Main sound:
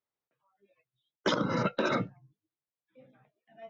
cough